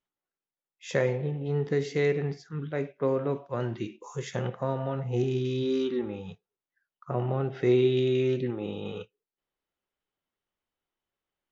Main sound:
sigh